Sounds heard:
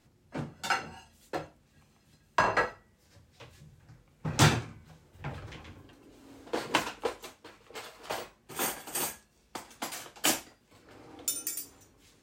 cutlery dishes, wardrobe drawer open close